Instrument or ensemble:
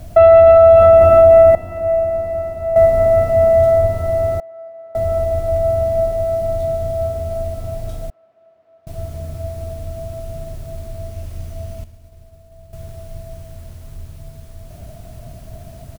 grand piano